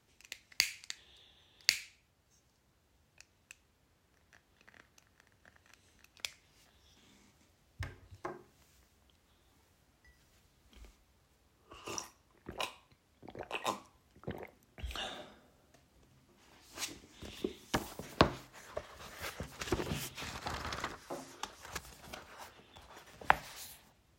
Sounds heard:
cutlery dishes